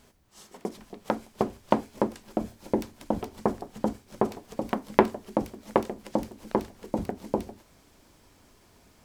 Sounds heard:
run